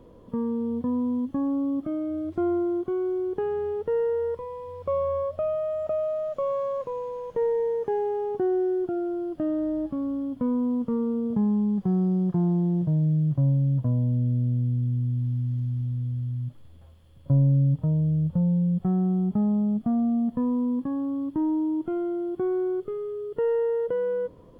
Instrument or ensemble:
electric guitar